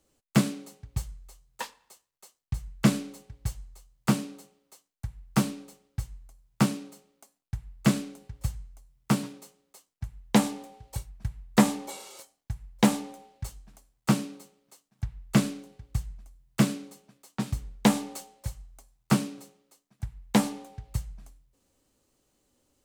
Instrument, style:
drum kit, soul